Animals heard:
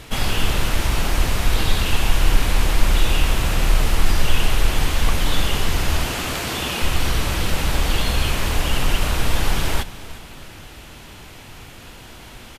Red-eyed Vireo